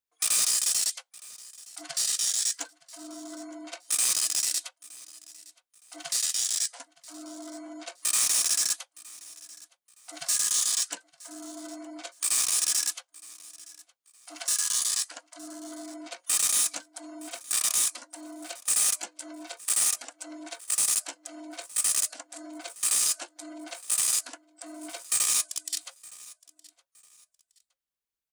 Dot Matrix Impact Printer KX-P1080 on Paper
Mono recording of dot matrix impact printer kx-p1080 printing on paper, includes manual feeding of paper and paper eject. Microphone placed in between print head and driving servo.
Recording quality is subnormal (distant, high noise) due to inappropriate microphone used. There is some clipping when the print head prints due to the large volume difference between the print head and servo; attempts to lower microphone gain to eliminate clipping caused servo to be almost inaudible.